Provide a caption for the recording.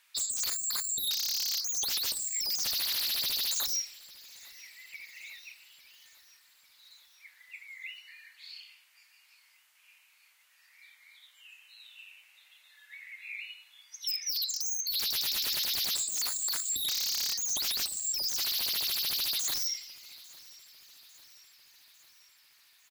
Wren Birdsong
A wren (the same one I presume) has been waking me up at dawn each morning in the springtime with this virtuosic song for the past four years. Its concert season normally begins in late March/April and winds down in late May.
Recorded using a Sony PCM D100.
bird, birds, bird-song, birdsong, dawn-chorus, nature, spring, wren